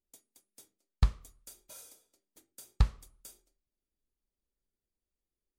Reggae drum loops
drum, reggae